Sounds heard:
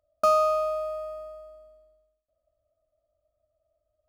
acoustic guitar, guitar, plucked string instrument, musical instrument, music